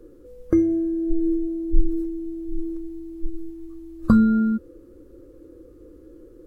A Sansula (similar to kalimba) recorded with a zoom
instrument, mystic, sansula